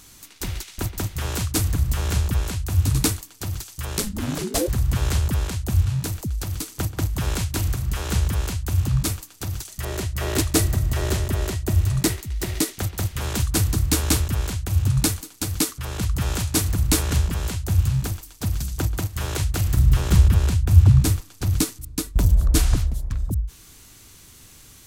Cloudlab-200t-V1.2 for Reaktor-6 is a software emulation of the Buchla-200-and-200e-modular-system.